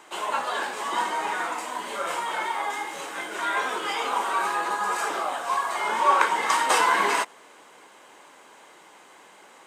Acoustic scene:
restaurant